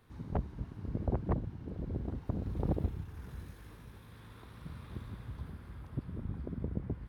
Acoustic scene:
residential area